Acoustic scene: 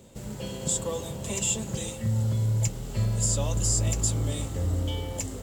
car